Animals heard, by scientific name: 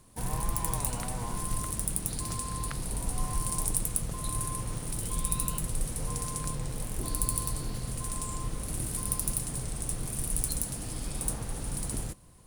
Platypedia minor